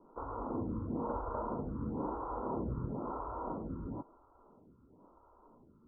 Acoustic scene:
street